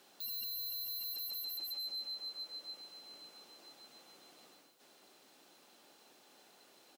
indian bell chime
one single ring of a set of indian finger cymbals. good for when angels get their wings.